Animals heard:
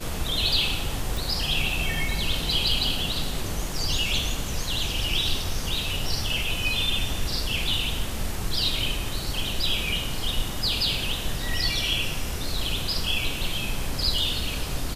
Black-and-white Warbler, Black-throated Blue Warbler, Red-eyed Vireo, Wood Thrush